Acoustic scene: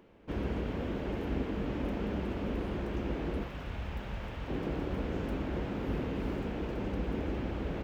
subway